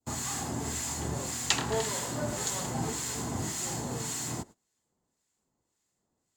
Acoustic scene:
cafe